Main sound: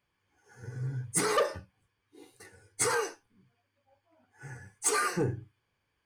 sneeze